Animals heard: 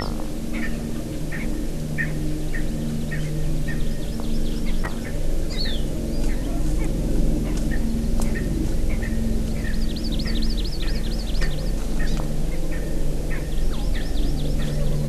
Erckel's Francolin, Hawaii Amakihi, Warbling White-eye